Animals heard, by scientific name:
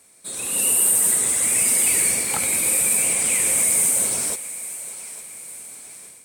Birrima castanea